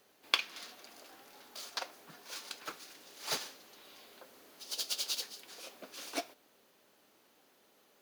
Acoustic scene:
kitchen